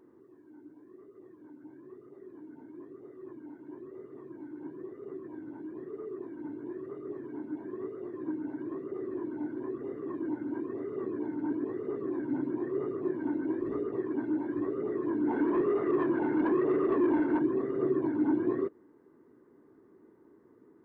Adriana Lopez - Spaceship
Spaceship sound created from silence